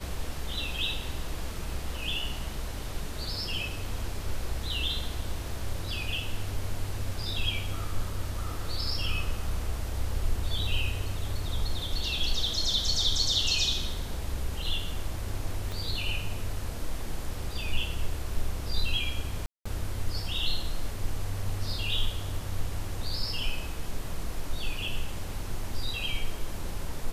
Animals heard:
American Crow, Ovenbird, Red-eyed Vireo